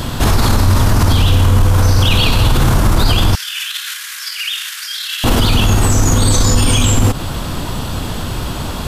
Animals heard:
Blackburnian Warbler, Red-eyed Vireo